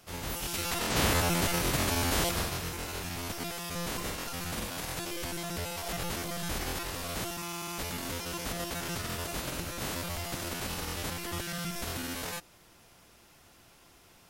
A sound breaking